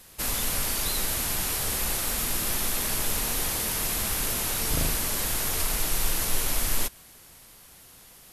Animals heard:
Hawaii Amakihi